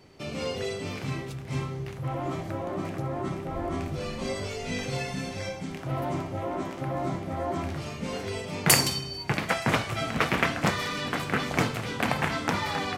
Mexican Dance-Street Fair
June 12, 2010 in Cambridge, Mass. While making field recordings, I stumbled upon a street fair where people were performing a Mexican sword dance.
dance, fair, mexican, street, sword